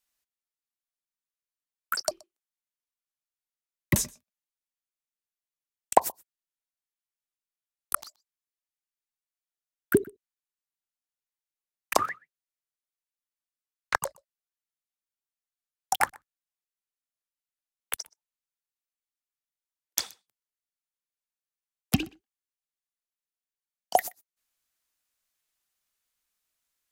A collection of 32 sound effects for UI and generic menus in apps etc. All the sounds are recordings of me making sounds with my mouth into a microphone. The sounds are then afterwards Edited, Eq'ed, pitched and combined in various ways.